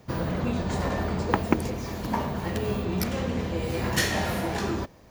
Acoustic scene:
cafe